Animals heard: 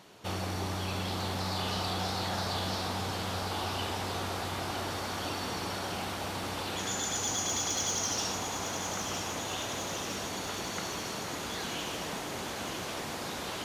Dark-eyed Junco, Downy Woodpecker, Ovenbird, Red-eyed Vireo